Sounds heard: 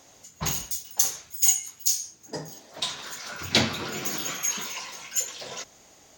footsteps, keychain, running water